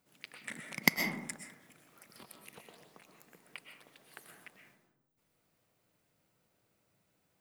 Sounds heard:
cat, domestic animals and pets, animal